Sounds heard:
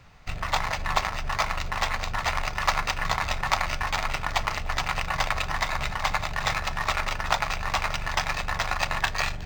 rattle